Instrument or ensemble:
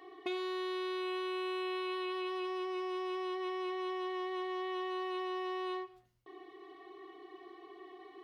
saxello